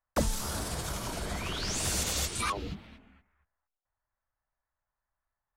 Radio Imaging Element
Sound Design Studio for Animation, GroundBIRD, Sheffield.
bed, bumper, imaging, radio, splitter, sting, wipe